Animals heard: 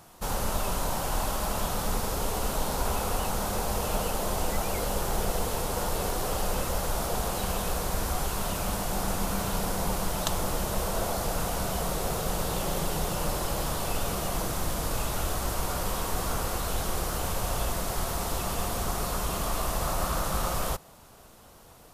American Robin, Red-eyed Vireo